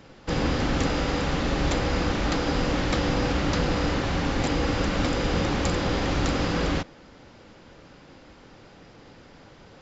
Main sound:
slide rail